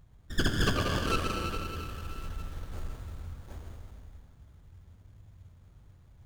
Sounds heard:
bird, wild animals, animal